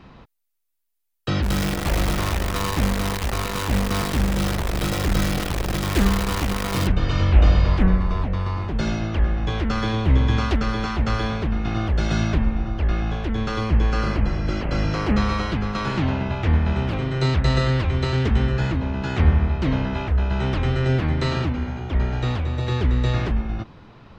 Piano with The Bends
This is a melody i wrote in piano-roll, underneath .
looking for variations i sent the score to FLP Studio's RIFF Machine and
this is a version it spit-out. lol,, its so weird and strange.... GOOD!!
bend, concert-grand, drama, melody, piano